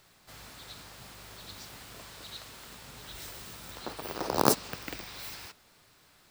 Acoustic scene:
park